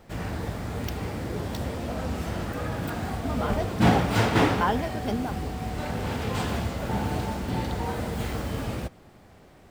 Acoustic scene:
cafe